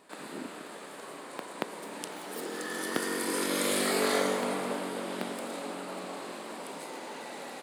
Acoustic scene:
residential area